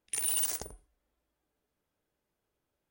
0015 Bottom Studs
Recordings of the Alexander Wang luxury handbag called the Rocco. Bottom Studs